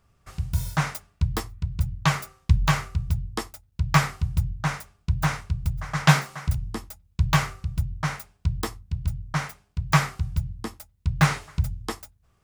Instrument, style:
drum kit, rock